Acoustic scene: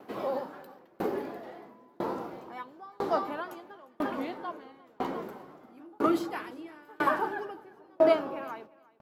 restaurant